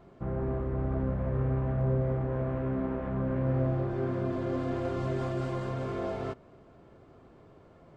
Lonesome Angel
Extremely sad and sentimental drama music
UPDATE: Thank you for over 50 downloads. Let's see if we can make it 100
ambient, chillout, drama, emotional, flute, melancholic, music, new-age, relaxing, sad, sentimental, sleep, soundtrack, synthesizer, underscore, violin